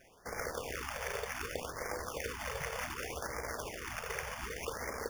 Water from bathtap
flowing, water